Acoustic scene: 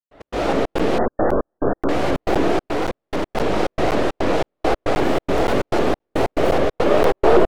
subway